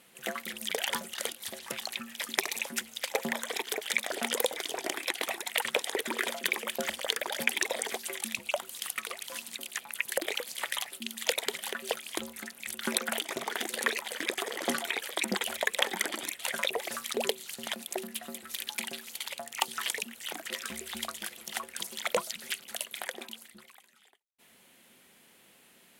Fast, Low Frequency Dropping Water
Single Small Fountain Recorded with Zoom H4
gurgle, gurgling, ambient, relaxing, shallow, creek, stream, water, babbling, flow, liquid, splash, drip, bubbling, brook, meditation, field-recording, nature, flowing, waterfall, meditative, relaxation, trickle, river